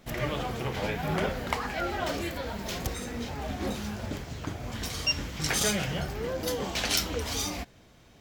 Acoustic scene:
crowded indoor